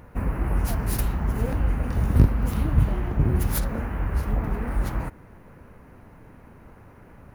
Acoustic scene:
residential area